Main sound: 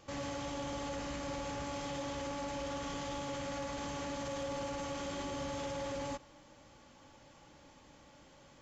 fan